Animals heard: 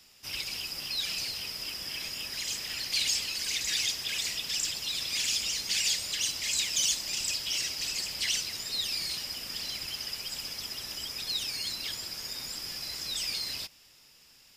Rufous Chatterer, White-browed Sparrow-Weaver